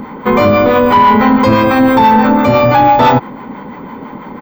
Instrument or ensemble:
solo piano